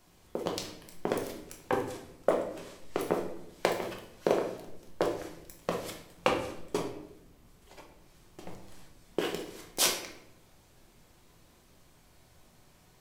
lino 07b leathersandals shuffle threshold
Shuffling on linoleum: leather sandals. Recorded with a ZOOM H2 in a basement of a house, normalized with Audacity.
footstep, footsteps, step, steps, walk, walking